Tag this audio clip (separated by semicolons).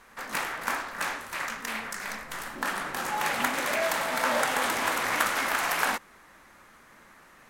applaudissements; applause; meeting; public; publique; reunion